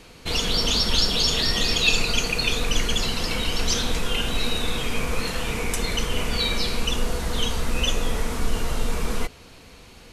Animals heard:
Hawaii Amakihi